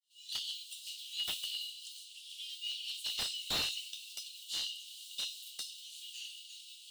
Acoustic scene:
restaurant